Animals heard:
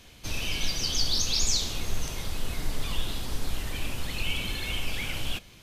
American Robin, Chestnut-sided Warbler, Ovenbird, Red-eyed Vireo, Rose-breasted Grosbeak, Veery, Wood Thrush, Yellow-bellied Sapsucker